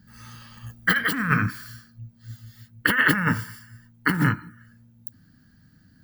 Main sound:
throat clearing